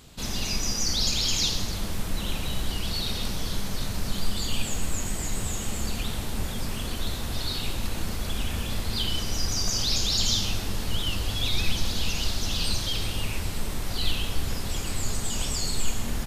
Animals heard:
Black-and-white Warbler, Black-throated Blue Warbler, Chestnut-sided Warbler, Ovenbird, Red-eyed Vireo, Scarlet Tanager